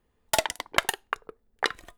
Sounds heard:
crushing